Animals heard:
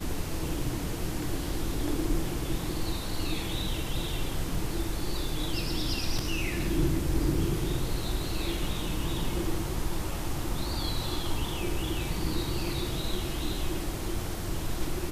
Black-throated Blue Warbler, Eastern Wood pewee, Veery